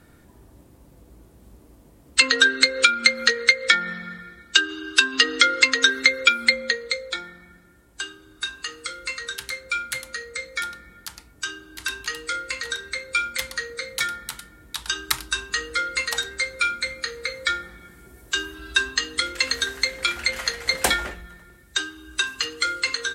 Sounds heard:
keyboard typing, phone ringing, window open close